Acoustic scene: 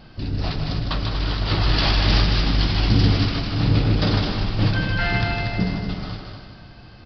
elevator